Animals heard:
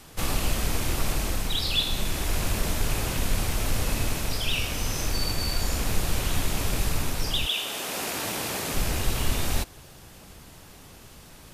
Black-throated Green Warbler, Hermit Thrush, Red-eyed Vireo